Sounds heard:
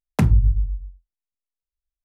bass drum, drum, percussion, musical instrument, music